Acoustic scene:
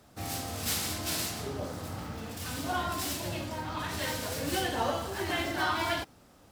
cafe